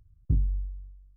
Kick coming from Yamaha PSR-215 going to EQ-10 -> Morley Pro Series II -> Boss MD-2 ending up at UR44.
BOSS, EQ-10, HIP-HOP, HOUSE, II, KICK, MD-2, MORLEY, MXR, PRO, PSR-215, SERIES, TECHNO, YAMAHA